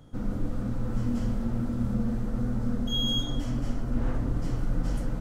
Elevator ascending two floors. Minor peaking when the doors open/close. Sound of my breathing. Recorded at Shelby Hall, The University of Alabama, spring 2009.